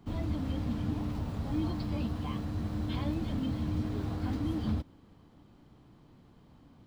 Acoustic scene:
bus